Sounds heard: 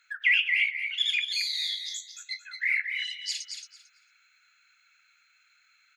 bird, wild animals, animal